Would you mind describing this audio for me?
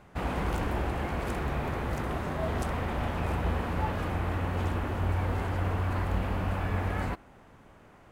By a lake, cars, swans and ducks
Recorded near a lake in Hafnarfjörður, Iceland with a Zoom H4n.